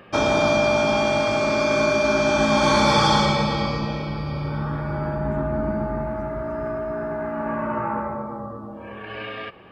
cymbals processed samples remix